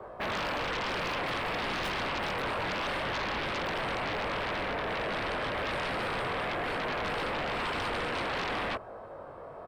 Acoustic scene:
residential area